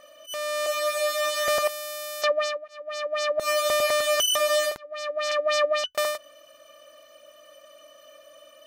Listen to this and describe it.
YAMBO Paulette 2016-2017 Synthé
Sound created with the frequency of 440 hertz. I added the Paulstretch and WahWah effects, changed the speed and increased the treble at some points
android, robot, synth, treble